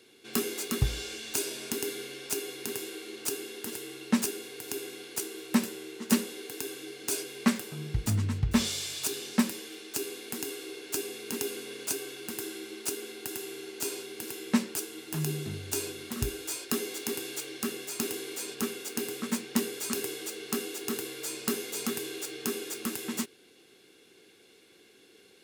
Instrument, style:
drum kit, jazz